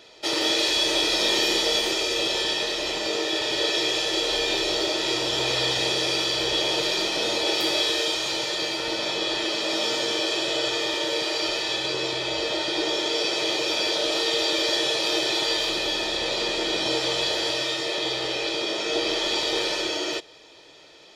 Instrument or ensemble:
suspended cymbal